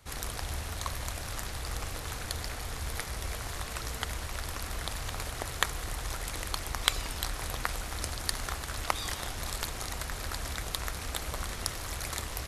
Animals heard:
Yellow-bellied Sapsucker